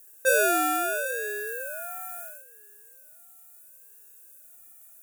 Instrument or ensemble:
piano